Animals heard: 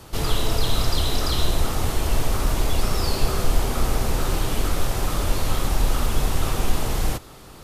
Eastern Wood pewee, Ovenbird